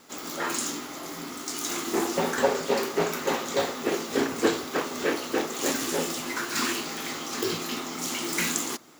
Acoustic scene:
restroom